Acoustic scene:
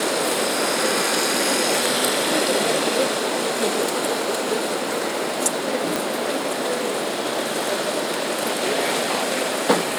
residential area